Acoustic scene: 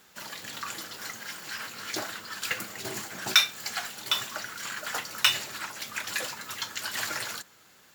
kitchen